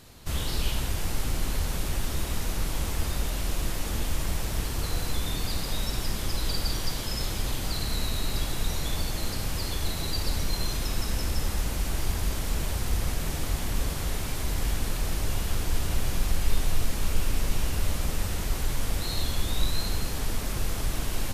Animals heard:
Eastern Wood pewee, Ovenbird, Red-eyed Vireo, Winter Wren